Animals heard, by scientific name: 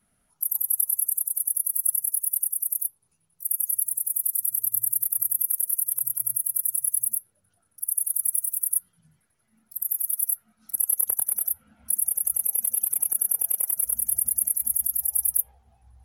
Tettigonia viridissima